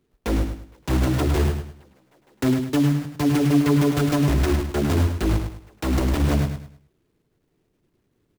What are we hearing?
Synth BassFunk Dm 4
Ableton-Bass, Ableton-Loop, Bass, Bass-Groove, Bass-Loop, Bass-Recording, Bass-Sample, Bass-Samples, Beat, Compressor, Drums, Fender-Jazz-Bass, Fender-PBass, Funk, Funk-Bass, Funky-Bass-Loop, Groove, Hip-Hop, Jazz-Bass, Logic-Loop, Loop-Bass, New-Bass, Soul, Synth, Synth-Bass, Synth-Loop